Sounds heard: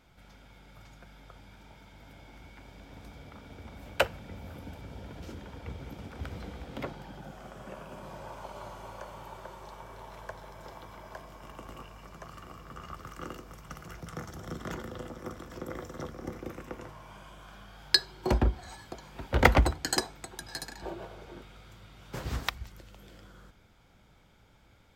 cutlery dishes, running water